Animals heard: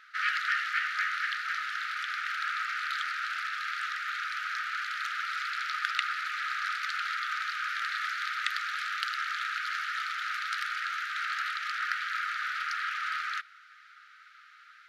Mallard